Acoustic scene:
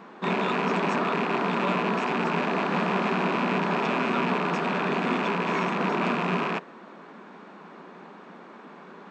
car